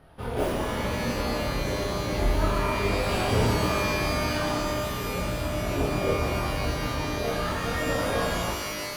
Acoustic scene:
cafe